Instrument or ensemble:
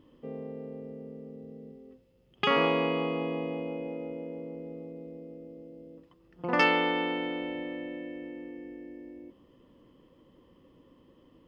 electric guitar